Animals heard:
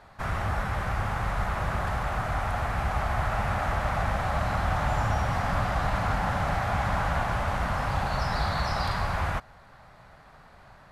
Common Yellowthroat, Song Sparrow